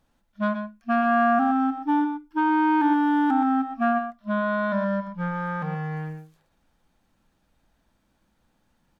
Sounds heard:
wind instrument and woodwind instrument, musical instrument, music